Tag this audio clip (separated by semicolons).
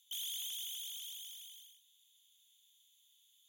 8bit; arcade; beam; cartoon; game; gun; nintendo; retro; shoot; shot; spaceship; video-game